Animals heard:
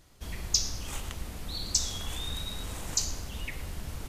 Blue Jay, Eastern Chipmunk, Eastern Wood pewee